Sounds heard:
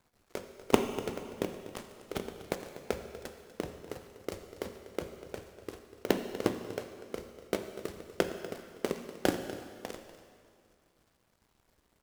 run